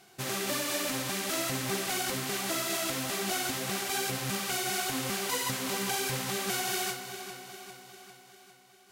Advanced Hardstyle Melody
Here is an advanced melody for you! I will be using this for my own track so remember that. Look me up and hear my stuff!
Made in Logic X with Sylenth1